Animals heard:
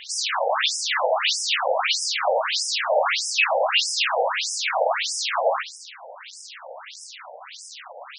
Gray Catbird, Red-winged Blackbird, unidentified bird